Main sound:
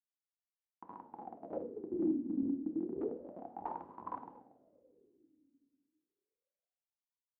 mosquito